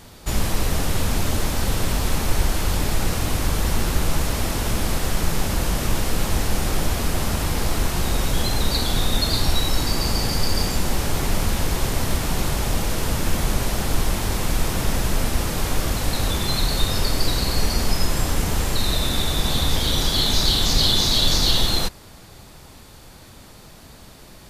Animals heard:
Ovenbird, Winter Wren